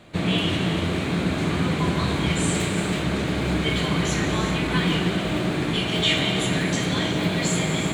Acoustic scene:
subway